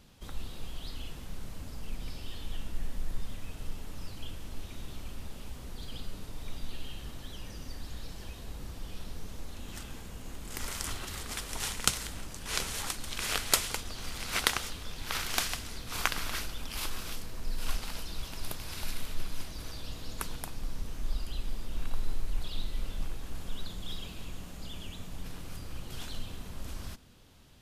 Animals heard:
Black-and-white Warbler, Chestnut-sided Warbler, Eastern Wood pewee, Hermit Thrush, Red-eyed Vireo